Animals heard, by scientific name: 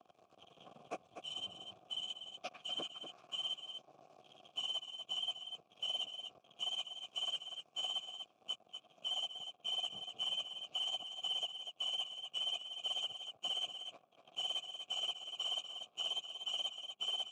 Gryllus campestris